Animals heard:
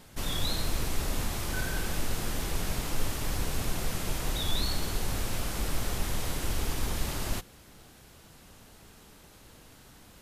Blue Jay, Eastern Wood pewee